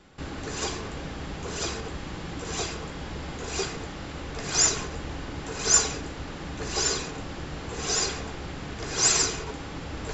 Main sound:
slide rail